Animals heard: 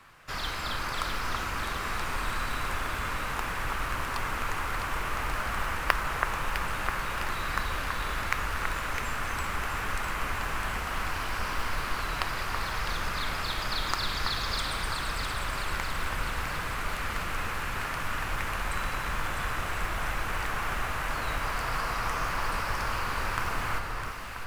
Black-capped Chickadee, Black-throated Blue Warbler, Blackburnian Warbler, Eastern Chipmunk, Ovenbird, Pine Warbler